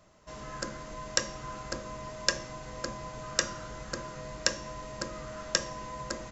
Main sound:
valve